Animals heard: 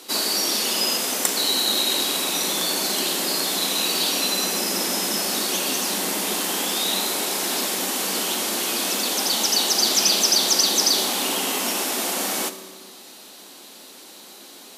Chestnut-sided Warbler, Eastern Wood pewee, Ovenbird, Red-eyed Vireo, Winter Wren